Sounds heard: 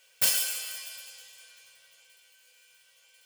hi-hat, cymbal, percussion, musical instrument, music